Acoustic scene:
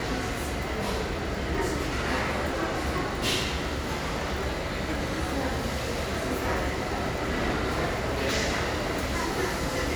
restaurant